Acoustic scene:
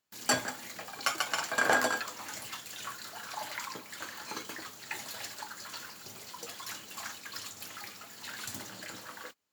kitchen